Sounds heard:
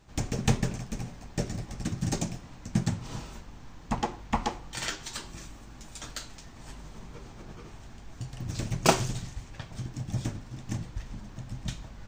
keyboard typing